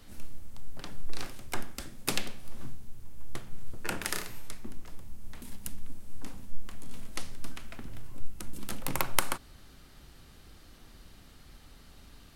Sneaking on wooden floor
Walking slowly on a cranky wooden floor with my sleepers.
Recording device: Tascam DR 22WL
Software: Logic Pro X